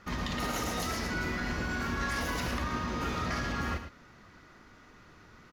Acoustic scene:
restaurant